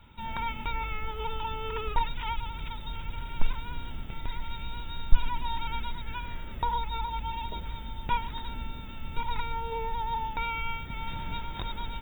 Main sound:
mosquito